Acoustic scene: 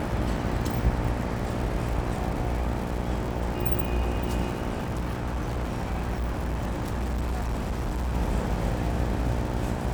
street